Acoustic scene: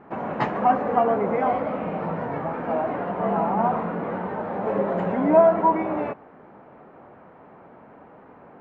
cafe